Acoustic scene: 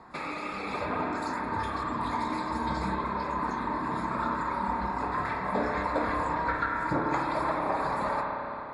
restroom